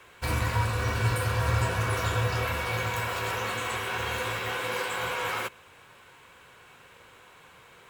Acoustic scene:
restroom